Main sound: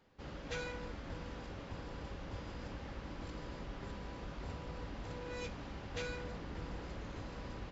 slide rail